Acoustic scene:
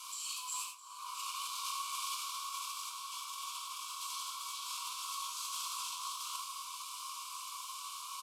subway station